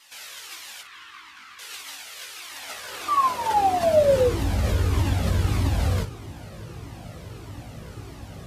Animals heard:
Red-eyed Vireo